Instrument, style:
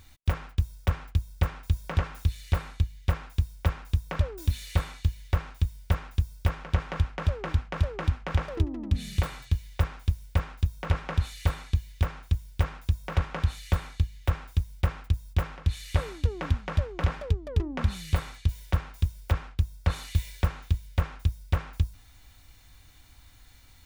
drum kit, jazz